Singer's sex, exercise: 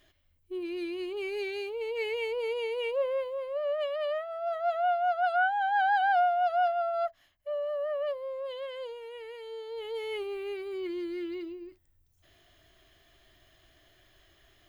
female, scales